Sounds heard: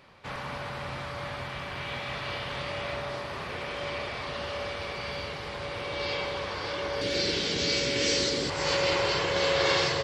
fixed-wing aircraft and airplane, aircraft, vehicle